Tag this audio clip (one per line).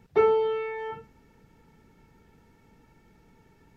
note
piano